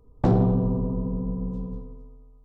Metal Soft Impulse
Custom made metal percussion gentle beater recroded with high end preamps and contact mic
beater, close, hit, metal, metallic, percussion, soft